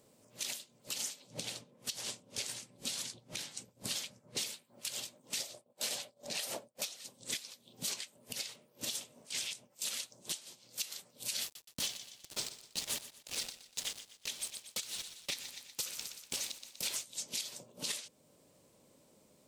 Walking around in squishy shoes
Like your shoes got all sogged up in the rain, and you're walking around inside wearing them. Or, like you're jumping up and down on top of sponges; I won't begrudge you if you want to use it for that.
feet, footsteps, socks, soggy, walk, walking